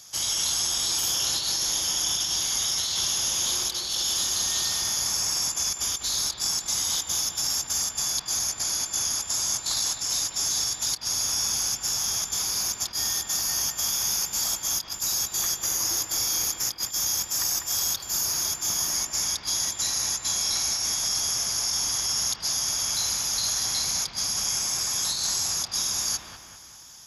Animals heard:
Hauxwell's Thrush